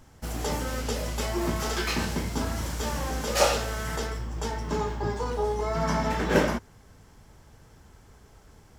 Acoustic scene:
cafe